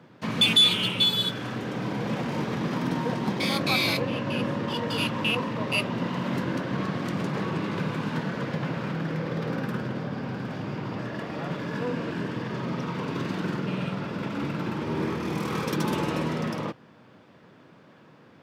motorcycles
Recording from july 2011. I was in a computer camp in Ferrarra (italy). I was in the town with my friends when a lot of motorcycles came to the road. Recorded with Nokia N95.
Italy, horn, engine